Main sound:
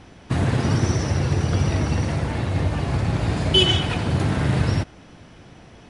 horn honk